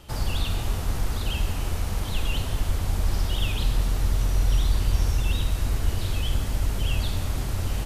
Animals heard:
Black-throated Green Warbler, Hairy Woodpecker, Red-eyed Vireo